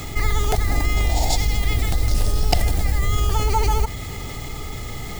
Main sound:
mosquito